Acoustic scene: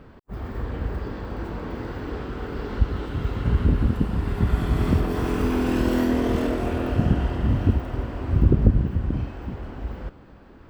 street